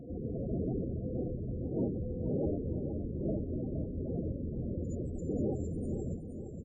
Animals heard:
Black-throated Green Warbler, Blackburnian Warbler